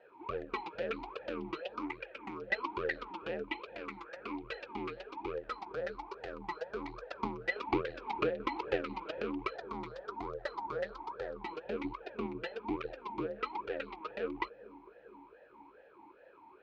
Zero Loop 3 - 120bpm
Percussion, 120bpm, Loop, Distorted, Zero